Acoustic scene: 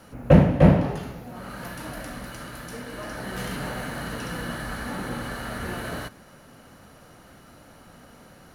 cafe